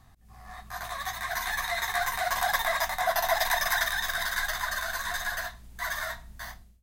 fpphone st rollpast 3
Toy phone makes squawking sound as it rolls along, recorded rolling past stationary mics, from left to right. Varying rate of speed.
stereo, toy